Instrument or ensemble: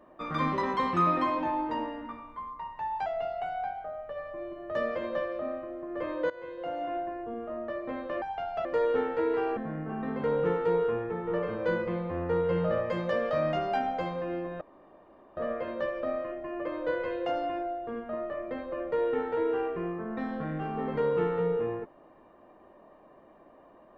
solo piano